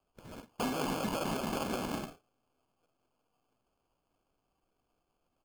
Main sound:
throat clearing